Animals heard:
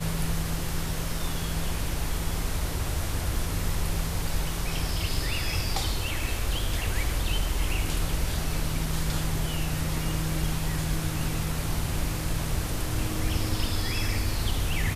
Black-headed Grosbeak, Orange-crowned Warbler